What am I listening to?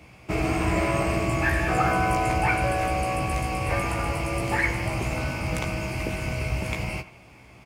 "Peach Festival.." is composed entirely of field recordings I took while finishing up my debut album near the end of 2012. At the time I was mainly staying with my parents in Romeo, MI, a very small rural town that was celebrating its annual "Peach Festival" at the time. There were a wealth of sounds to capture in this environment, and the best few made it into this soundscape:
-a peaceful church bell melody from about 1/2-1 block away
-a middle school football team cheering back-and-forth with their cheerleader counterparts (this section taped during the rehearsal for a parade)
-crickets, birds, dogs barking, foot steps on sidewalk, and other small-town ambiance (someone hammering away at something?)
-a pee wee football practice from about 100 yds (coaches whistles, kids yelling)
-cars passing
-a marching band warming up
Stefanski, general-noise, ambient, soundscape, ambiance, field-recording, nature, ambience, R, bells, found-sounds, kids, background-sound, J, atmosphere